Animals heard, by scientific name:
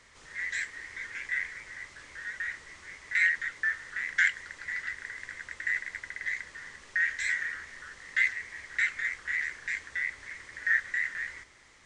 Boana bischoffi